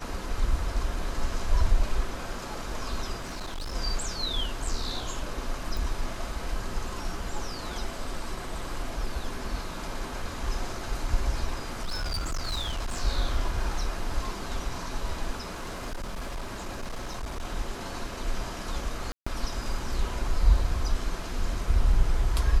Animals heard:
Rufous-collared Sparrow, Yellow-faced Grassquit